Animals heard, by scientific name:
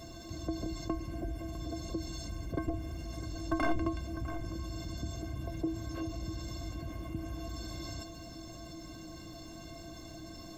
Neotibicen robinsonianus